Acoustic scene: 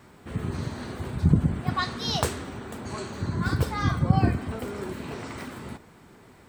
park